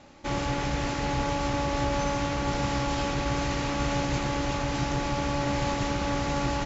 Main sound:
fan